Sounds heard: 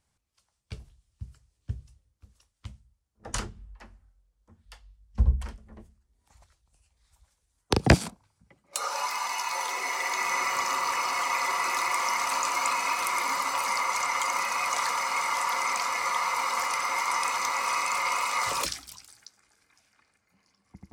door open close, footsteps, running water